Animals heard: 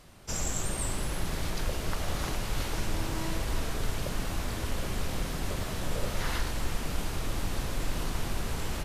Blackburnian Warbler